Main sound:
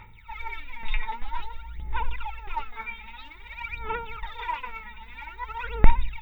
mosquito